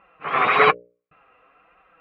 Spacey Quick 1
sci fi flourish - a quicky
laser, science-fiction, teleport, sci-fi, alien